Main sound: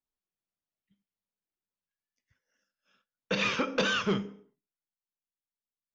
cough